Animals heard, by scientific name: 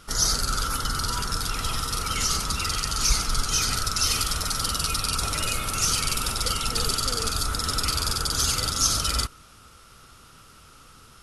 Magicicada cassini